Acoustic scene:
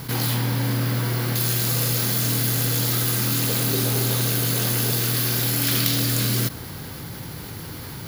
restroom